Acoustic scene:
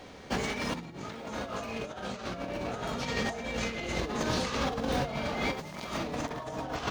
cafe